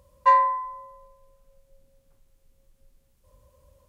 A skillet hit with a spoon